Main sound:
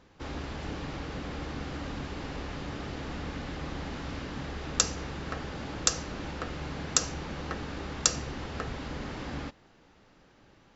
valve